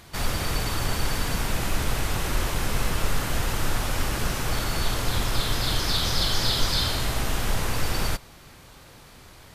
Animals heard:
Black-throated Green Warbler, Dark-eyed Junco, Ovenbird